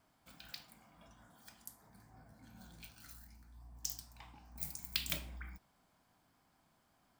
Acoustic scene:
restroom